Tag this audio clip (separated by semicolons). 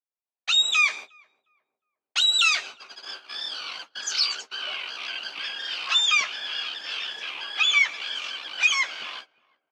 birds; lake; birdsong; bird; nature